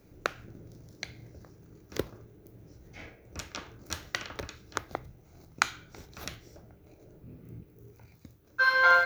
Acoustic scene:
elevator